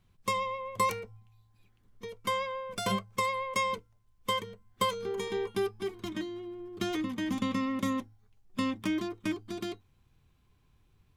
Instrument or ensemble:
acoustic guitar